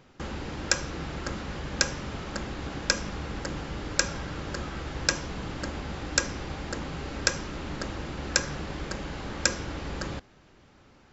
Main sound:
valve